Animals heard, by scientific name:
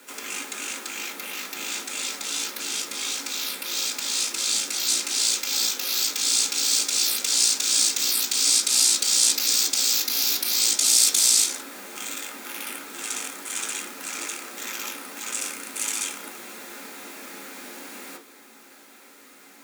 Chorthippus mollis